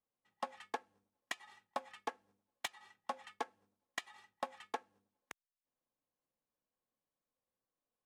JV bongo loops for ya 3!
Closed micking, small condenser mics and transient modulator (a simple optical compressor he made) to obtain a 'congatronic' flair. Bongotronic for ya!
congatronics, loops, samples, tribal, Unorthodox